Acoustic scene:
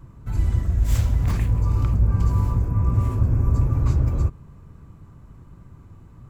car